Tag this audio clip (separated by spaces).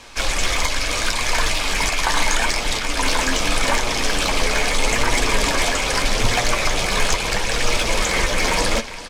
ambiance ambience ambient background barking distant dog field-recording nature soundscape stream water